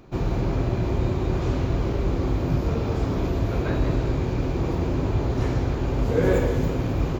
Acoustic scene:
subway station